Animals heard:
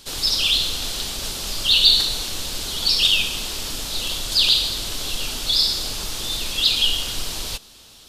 Red-eyed Vireo